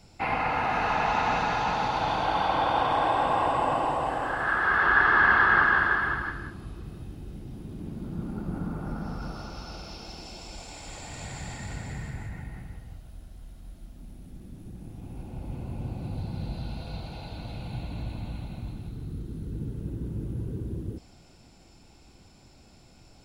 mosters of the abyss (PS)
Isn't Paulstrech a wonderfull program? Demons seem to talk angrily backwards in this sound stretched with Paulstretch.
demon, devil, evil, guttural, horror, paulstretch, processed, scary, streched-sounds, supernatural, synthetic, synthetic-vocal